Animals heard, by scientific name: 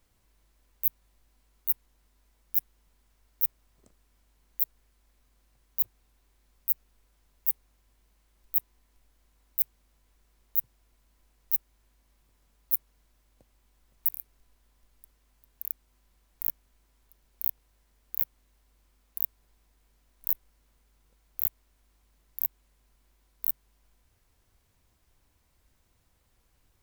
Phaneroptera nana